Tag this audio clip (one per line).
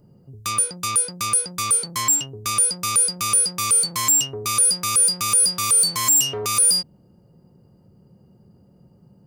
Analog
Modular
Synth
W0